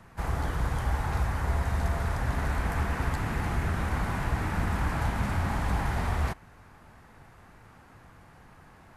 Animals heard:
unidentified bird